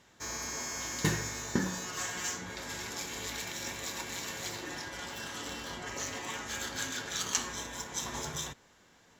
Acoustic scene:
restroom